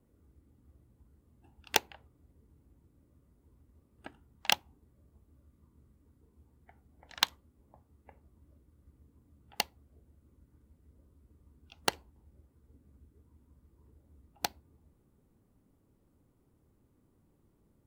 Casio AS-51R Cassette Player BBS Switch
Recording of me flicking the Bass Boost System (BBS) switch on a Casio AS-51R Cassette Player.
Recorded With a Samsung Galaxy S21, edited with Audacity 2.4.2.
80s, AS-51R, Casio, Cassette, Click, Electronic, Handheld, Lofi, Machines, Mechanical, Plastic, Player, Retro, Snap, Switch, Tape